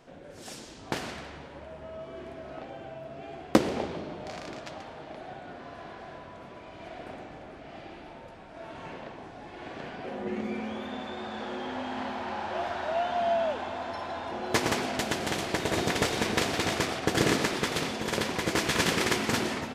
New years eve in the old city of Utrecht, Netherlands. People gathered on the square near the Dom church, counting down and the bells start tolling, cheering and laughter when the new year has begun. After that everyone starts lighting their own fireworks. Captured with Zoom H2, dynamically processed.
bells, utrecht, firework, dom-tower, new-year, people, fireworks